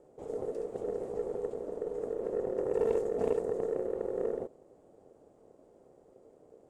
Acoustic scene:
bus